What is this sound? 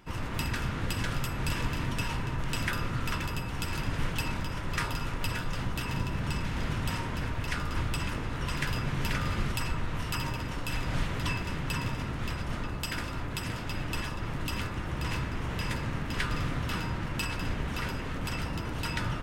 Ambience EXT day flagpoles in wind close
Ambience, flagpoles, EXT, day, wind